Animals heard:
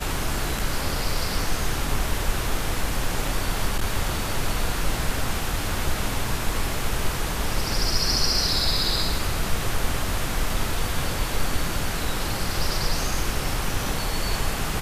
Black-throated Blue Warbler, Black-throated Green Warbler, Blackburnian Warbler, Dark-eyed Junco, Pine Warbler